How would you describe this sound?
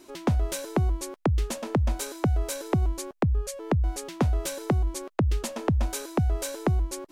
rind a casa
Synth melody loop on detroit-house style drums
kick, dance, drum